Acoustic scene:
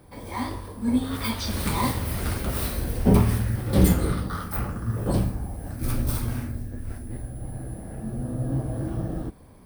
elevator